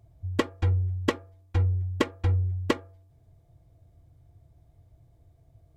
BAS DARBUKA
130 bpm 7/8
130-bpm, anatolian, perc, percs